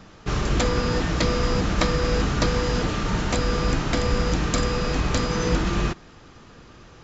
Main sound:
slide rail